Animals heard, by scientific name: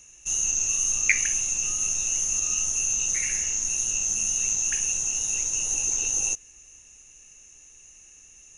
Leptodactylus podicipinus, Pithecopus azureus